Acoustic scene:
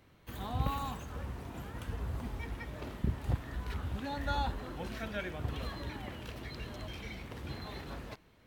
park